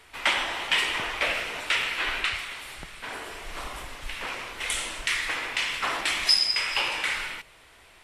going out220810
22.08.2010: about 21.30. me and my friend are going out for a soundwalk.